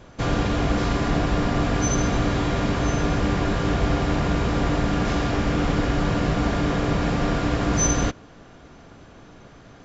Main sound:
fan